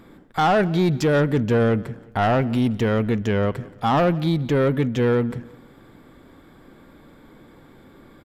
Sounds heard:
speech, human voice